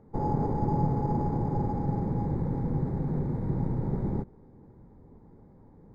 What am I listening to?
Sounds like space ambience/a sci-fi space station. Did this today while messing around in Audacity. This sound was created by blowing into a microphone while slowly changing pitches. Afterwards I slowed down the sound, added the Baseboost filter, and lowered the pitch of the sound.
It literally took me 2 minutes to make.
ambient, galaxy, out, ship, space, stars, world